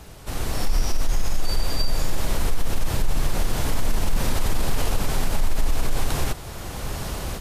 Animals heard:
Black-throated Green Warbler